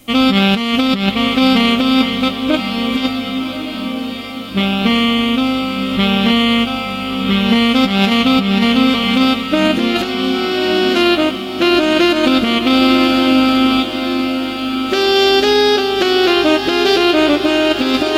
trumpet game over baby
gameover, jazzsaxophone, saxophone, street, saxofoon